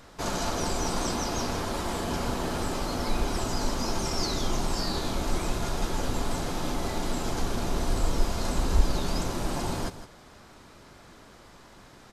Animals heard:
Rufous-collared Sparrow, Yellow-faced Grassquit, unidentified bird